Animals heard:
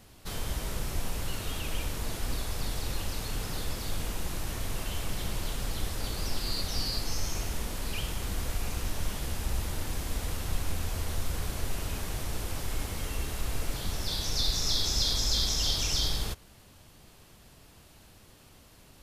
Black-throated Blue Warbler, Ovenbird, Red-eyed Vireo